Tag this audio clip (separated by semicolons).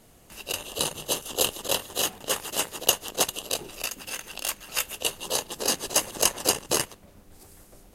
Belgium; Brussels; Jans; Molenbeek; mySound; Sint